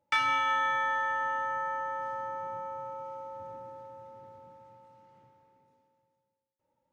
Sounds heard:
church bell, percussion, musical instrument, music, bell